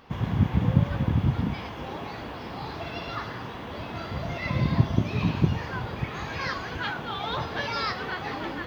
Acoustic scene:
residential area